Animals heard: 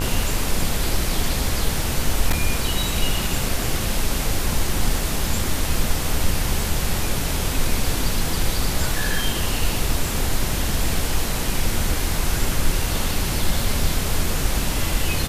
Common Yellowthroat, Hermit Thrush